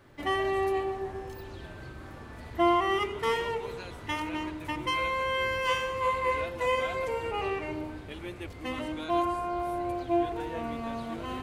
One saxophone player playing Jazz in a streets of Mexico city
player, Saxophoner, Streets